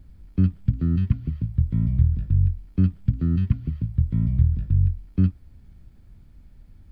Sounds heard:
bass guitar, guitar, plucked string instrument, musical instrument, music